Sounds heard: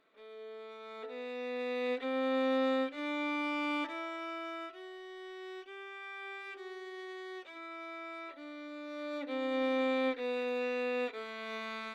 bowed string instrument, musical instrument, music